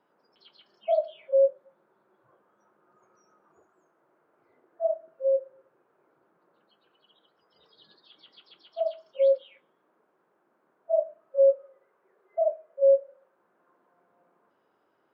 A dual mono field-recording of a distant Common Cuckoo (Cuculus canorus) calling in spring. Rode NTG-2 > FEL battery pre-amp > Zoom H2 line in.
bird, cuckoo, field-recording, cuculus-canorus, birds, mono